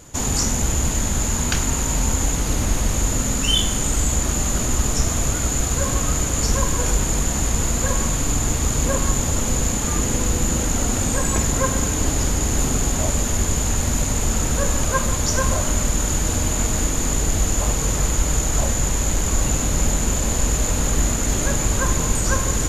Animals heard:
Blue-gray Tanager, Clay-colored Thrush, Rufous-capped Warbler